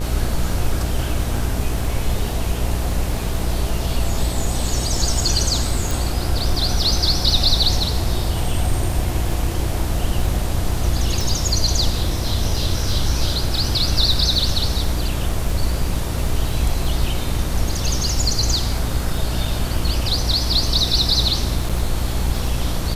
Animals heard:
Black-and-white Warbler, Chestnut-sided Warbler, Eastern Wood pewee, Golden-crowned Kinglet, Hermit Thrush, Mourning Warbler, Ovenbird, Red-eyed Vireo